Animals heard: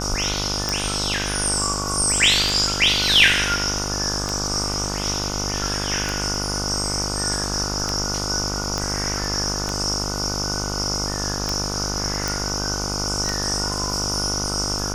Dusky-throated Antshrike, Screaming Piha, Thrush-like Wren, White-throated Toucan